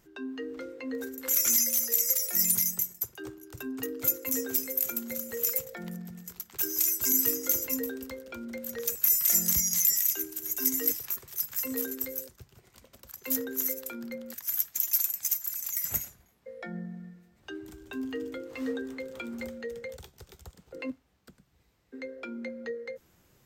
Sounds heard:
keyboard typing, keychain, phone ringing